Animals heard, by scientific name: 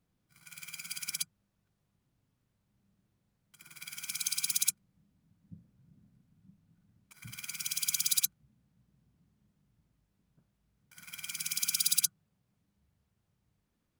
Chorthippus apicalis